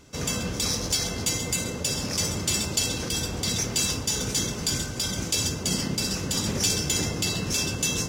This High Quality recording is of a Cargo Logistics Train leaving the Port Of Fremantle, pulling many, at least 50, Sea Containers on rail-cars through a railway crossing on a bend, curve of the line. You can hear the signal bell on the drop gate with flashing red lights and the steel rail-car wheels screeching on the curved track.